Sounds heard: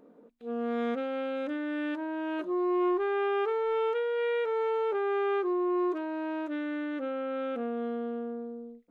wind instrument and woodwind instrument, musical instrument, music